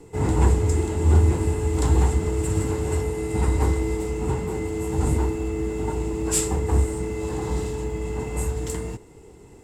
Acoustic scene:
subway